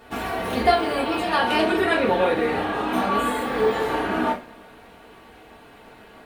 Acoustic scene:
crowded indoor